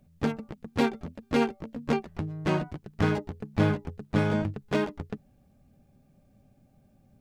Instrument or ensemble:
acoustic guitar